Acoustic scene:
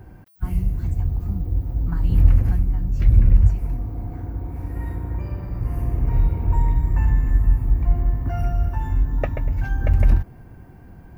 car